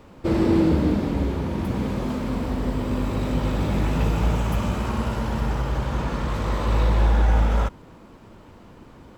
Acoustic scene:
street